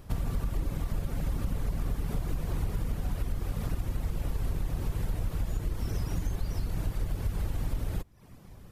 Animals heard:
Brown Creeper